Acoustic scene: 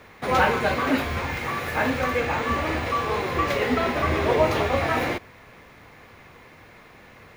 crowded indoor